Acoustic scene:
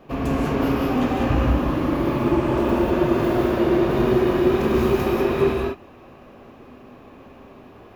subway